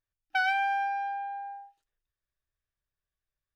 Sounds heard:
wind instrument and woodwind instrument, musical instrument, music